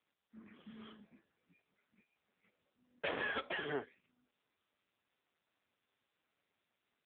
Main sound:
cough